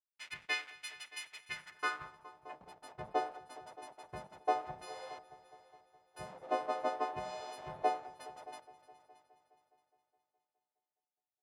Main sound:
drums